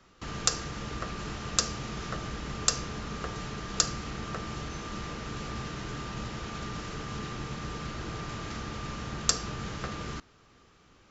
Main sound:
valve